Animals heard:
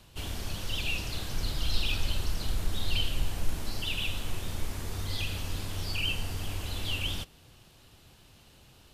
Ovenbird, Red-eyed Vireo